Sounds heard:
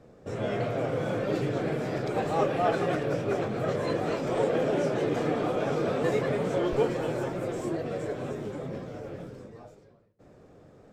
crowd, human group actions